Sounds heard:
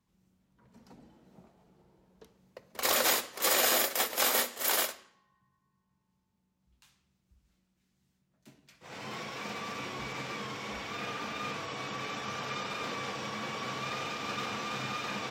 coffee machine, cutlery dishes, wardrobe drawer open close